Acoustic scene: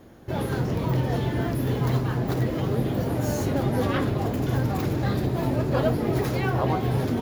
crowded indoor